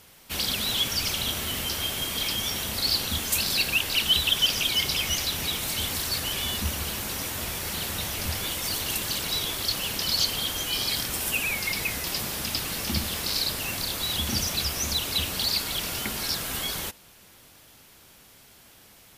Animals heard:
Brimstone Canary